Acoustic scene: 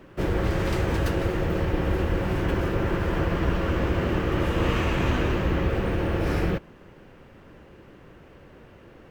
bus